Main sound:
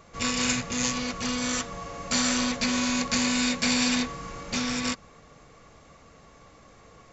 slide rail